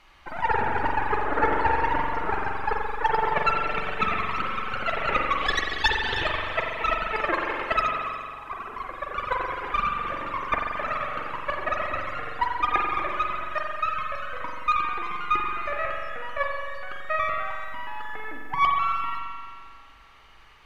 Sound Effect
Sample and hold effect
DIY, Modular, Synthesizer, Analog